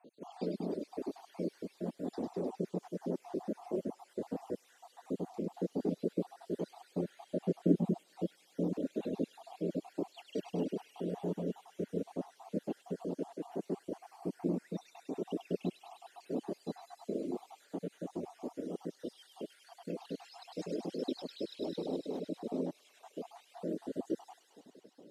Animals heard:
Hawaii Amakihi, Hawaii Elepaio, House Finch